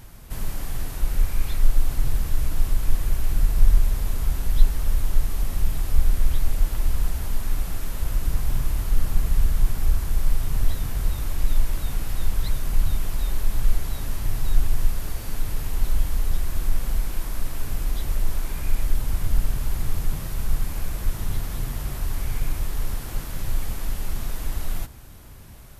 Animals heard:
American Pipit, Clark's Nutcracker, Gray-crowned Rosy-Finch, White-crowned Sparrow